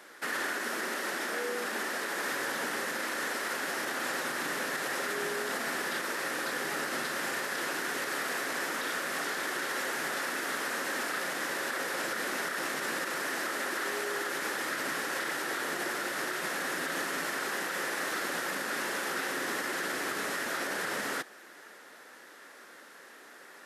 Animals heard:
White-tipped Dove